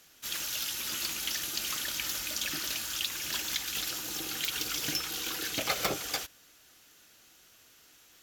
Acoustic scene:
kitchen